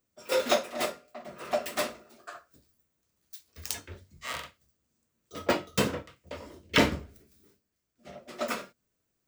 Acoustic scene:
kitchen